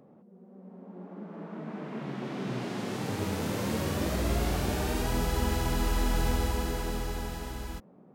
THX recreated
We all know the classic sound from the earlier movies from the 70s and 80s. The homogene sound that spreads out to be a massive chord. This is a recreation of this sound. I did it with 13 instances of my VST synth JBM Jagular, FL's reverb and some compression.
deep-note, recreation, thx, movie, logo